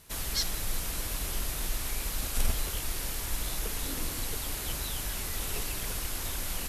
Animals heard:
Eurasian Skylark, Hawaii Amakihi